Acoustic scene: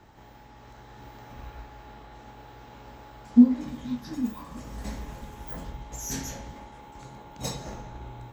elevator